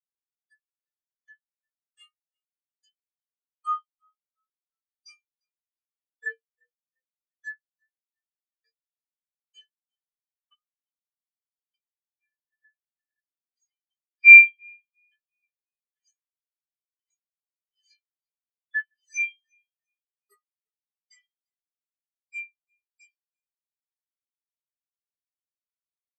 metal coffee cup clangs
me hitting a large metal coffee cup to create some loud clanging noises. this was recorded indoors at my desk.
steel, metallic, hit, impact, cup